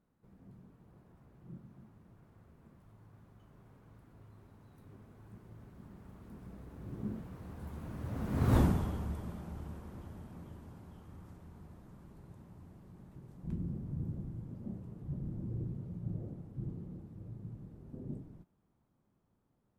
USB mic direct to laptop, some have rain some don't.
field-recording, storm, thunder